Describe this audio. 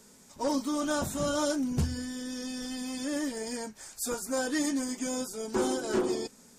it recorded from: Halilurrahman Mönchengladbach Germany Dergah
Song is Turkish
Songer Sufi is: Faysal